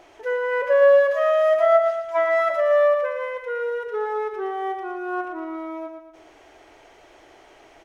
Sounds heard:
wind instrument and woodwind instrument, musical instrument, music